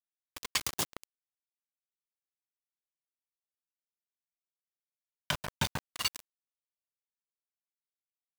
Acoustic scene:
kitchen